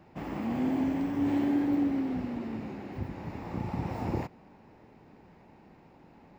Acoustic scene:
street